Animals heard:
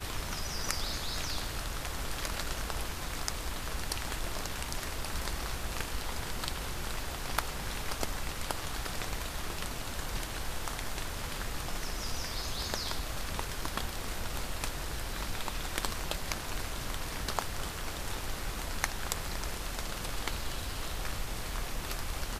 Chestnut-sided Warbler